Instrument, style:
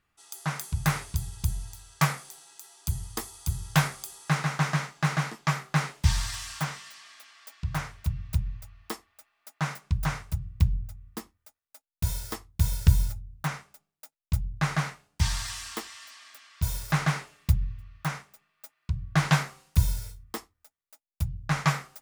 drum kit, rock